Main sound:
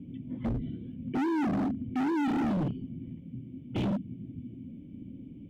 throat clearing